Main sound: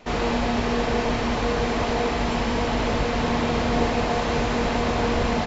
fan